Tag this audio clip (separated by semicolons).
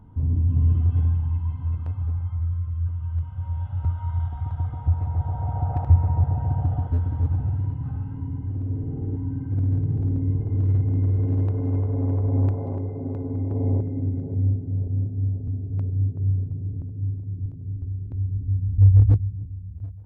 ambience; strange; ambient